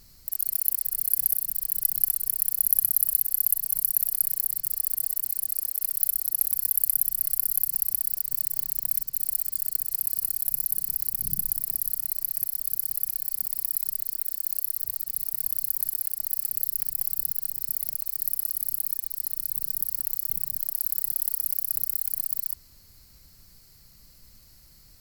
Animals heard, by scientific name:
Polysarcus denticauda